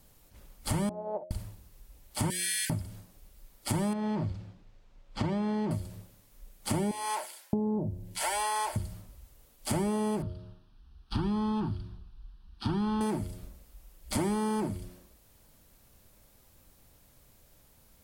FX LuMu cellphone vibrating buzzing Huawei Y6 desk 500ms B
Cellphone / mobile phone vibrating on wooden desk
Model: Huawei Y6
Recorded in studio with Sennheiser MKH416 through Sound Devices 722
Check out the whole pack for different vibration lengths!